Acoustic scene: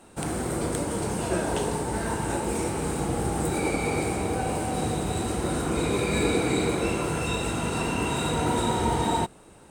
subway station